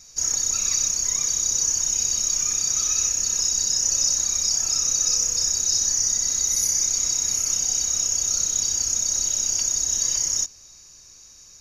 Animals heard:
Amazonian Trogon, Gray-fronted Dove, Striped Woodcreeper